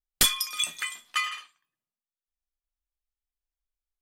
Plate Break 3
A plate that is dropped and broken.